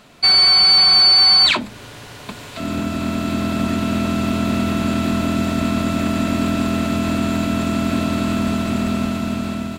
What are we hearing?
scanner epson V600
Recording of a busy working Epson V600 scanning a few 35mm film negatives. Lot's of adjusting sounds and transportation of the scanhead as the operation continues.
beep, beeping, belt, buzz, ccdarray, computer, digital, electromotor, electronic, filmscan, glitch, hardware, negativescan, noise, photoscan, scan, stabilizerbar, steppermotor